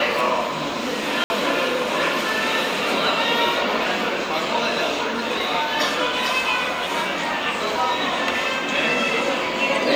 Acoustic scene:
cafe